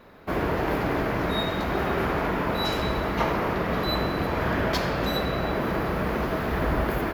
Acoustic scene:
subway station